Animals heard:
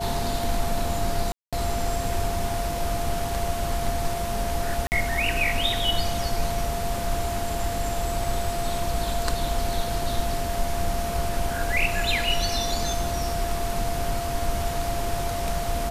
Black-throated Blue Warbler, Brown Creeper, Golden-crowned Kinglet, Ovenbird, Swainson's Thrush